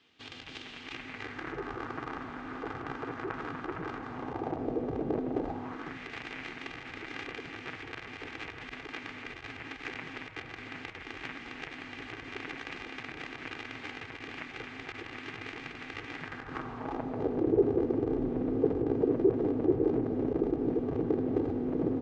20170421 Noise Hum and Crackles Created with Supercollider
Noise, hum, and crackles, created with programming in SuperCollider. This is created by playing around with Buffer recording and playing back.
hum, crackles, drone, noise